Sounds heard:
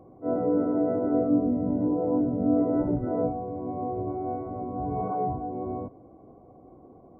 organ, keyboard (musical), musical instrument, music